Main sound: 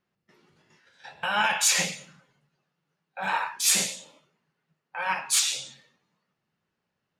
sneeze